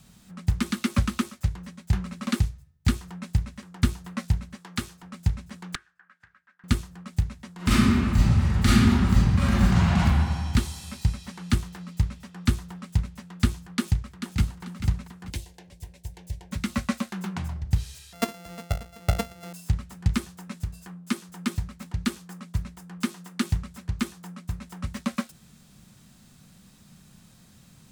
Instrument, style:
drum kit, rock